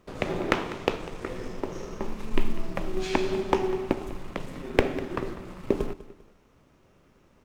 Field-recording of someone walking inside of a building.